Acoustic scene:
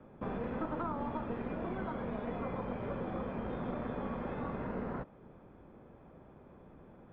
subway station